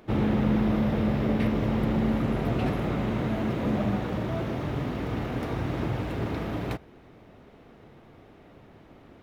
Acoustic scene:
street